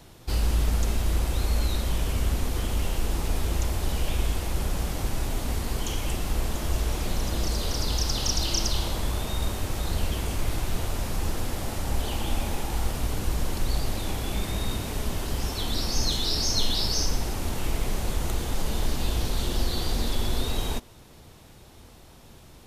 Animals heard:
Common Yellowthroat, Eastern Wood pewee, Ovenbird, Pine Warbler, Red-eyed Vireo